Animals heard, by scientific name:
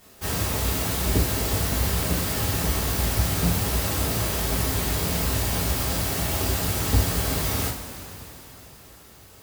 Gryllus bimaculatus